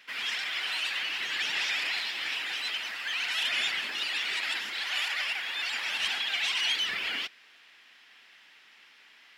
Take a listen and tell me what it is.
Massive colony of sea birds recorded on Bush Key in Dry Tortugas National Park. Recorded with Zoom H1, HP filtered in Pro Tools to reduce wind noise.